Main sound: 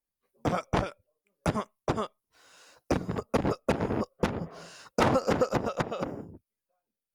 cough